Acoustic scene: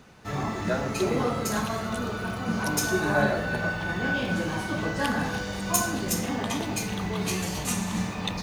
restaurant